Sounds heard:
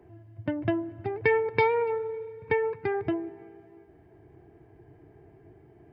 electric guitar, guitar, plucked string instrument, musical instrument, music